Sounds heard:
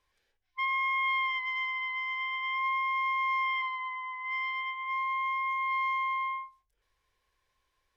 wind instrument and woodwind instrument, musical instrument, music